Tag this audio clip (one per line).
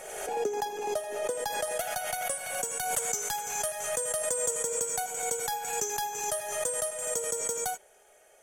179BPM
Bass
Beat
DnB
Dream
Drum
DrumAndBass
DrumNBass
Drums
dvizion
Fast
Heavy
Lead
Loop
Melodic
Pad
Rythem
Synth
Vocal
Vocals